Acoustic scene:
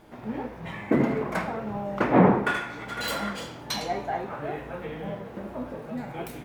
cafe